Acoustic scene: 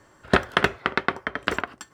kitchen